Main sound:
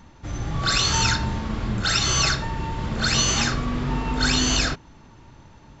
slide rail